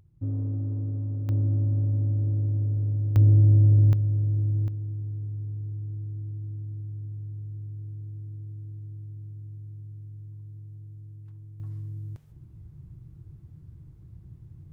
downward gongs
A descending series of gong strikes, from a field recording and later edited and processed for an original score